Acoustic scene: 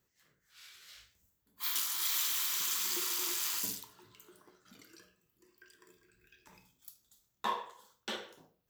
restroom